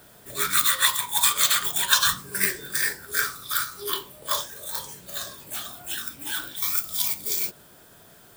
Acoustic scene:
restroom